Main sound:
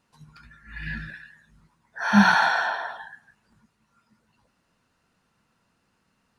sigh